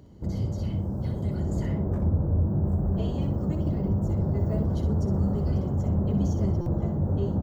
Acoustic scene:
car